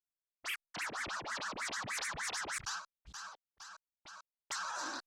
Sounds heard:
scratching (performance technique), musical instrument, music